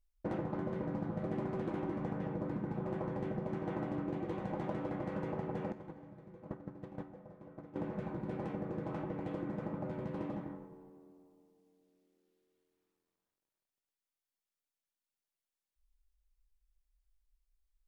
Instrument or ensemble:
timpani